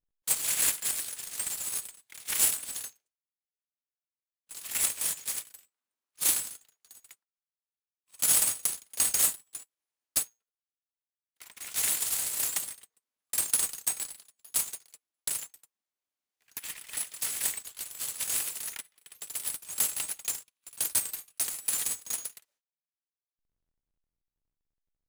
bullet cases
Lots of bullet shells
bullet, case, gun, shell, weapon